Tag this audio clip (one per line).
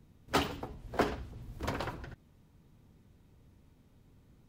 sitting
squeak
chair
squeaky
scrape
sit